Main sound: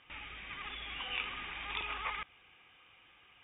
mosquito